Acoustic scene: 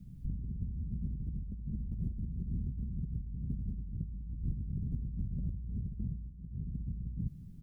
residential area